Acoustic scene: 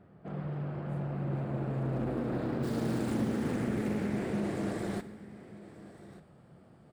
street